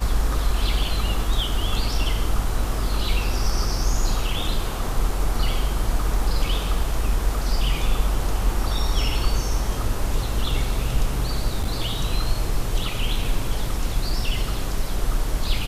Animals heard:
Black-throated Blue Warbler, Black-throated Green Warbler, Eastern Wood pewee, Red-eyed Vireo, Scarlet Tanager